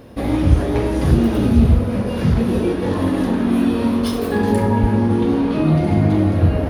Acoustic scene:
crowded indoor